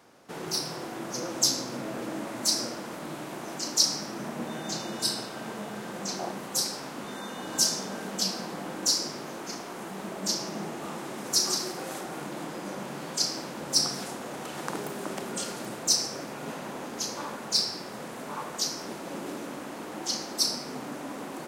20110803 crag.martins
Chirpings from a Crag Martin. Recorded in Valvanera Monastery (near Anguiano, Spain) using PCM M10 with internal mics
field-recording, chirp